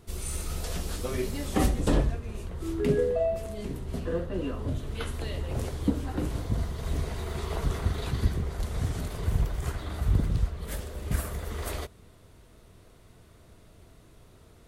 exit from motor train
som voices, whistle and wind, and steps, little reverb
machine, motortrain, outside, train